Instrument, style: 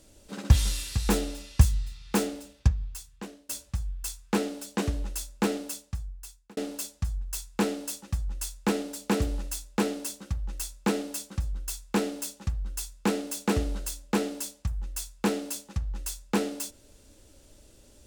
drum kit, jazz